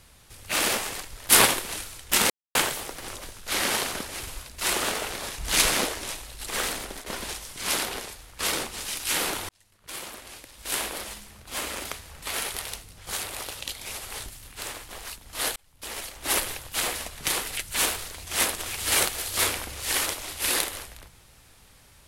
Snow and dryLeaves03
Various footsteps in snow and dryleaves